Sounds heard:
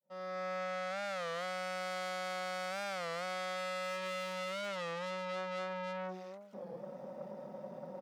wind instrument and woodwind instrument, musical instrument, music